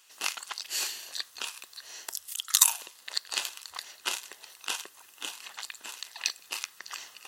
A person chewing some potato chips. Una persona masticando papitas o botana de papas fritas.